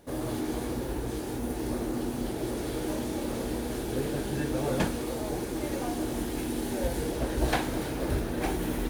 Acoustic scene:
cafe